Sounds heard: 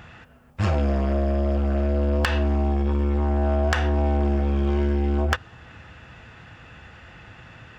musical instrument, music